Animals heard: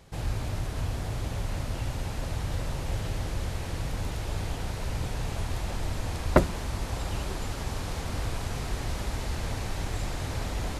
Black-capped Chickadee